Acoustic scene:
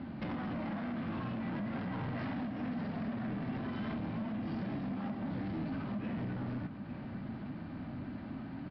cafe